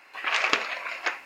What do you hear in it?
cardboard-wrinkling
Cardboard wrinkling. Visit the website and have fun.
cardboard, wrinkle, wrinkles, wrinkling